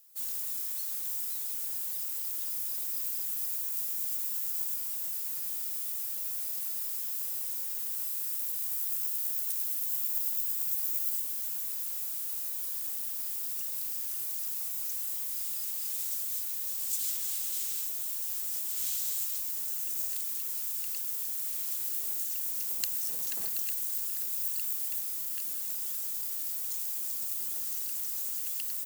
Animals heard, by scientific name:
Chorthippus bornhalmi